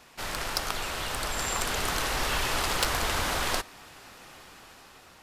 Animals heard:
Brown Creeper